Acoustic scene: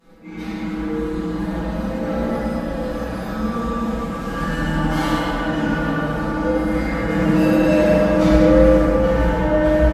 cafe